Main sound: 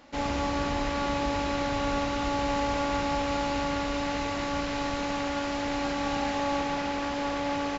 fan